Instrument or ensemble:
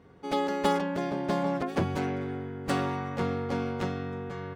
acoustic guitar